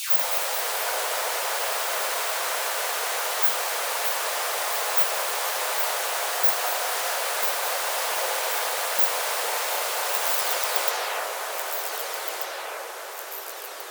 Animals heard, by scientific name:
Ancistrura nigrovittata